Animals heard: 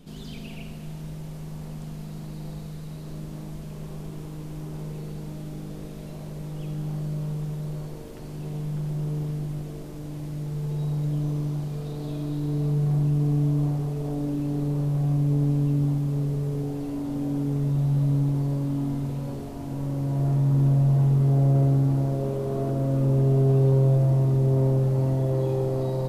Eastern Wood pewee, Hermit Thrush, Ovenbird, Pine Warbler, Red-eyed Vireo